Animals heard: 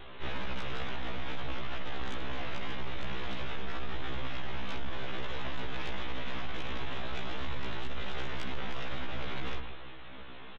Pine Warbler, Yellow-rumped Warbler